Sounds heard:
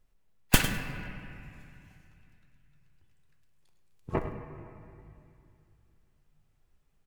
fire